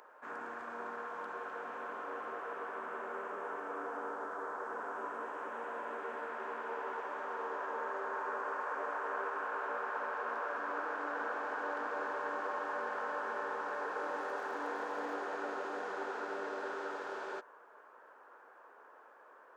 Ambience 04. Part of a collection of synthetic drones and atmospheres.